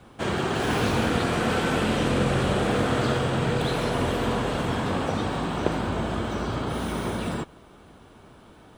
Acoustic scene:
residential area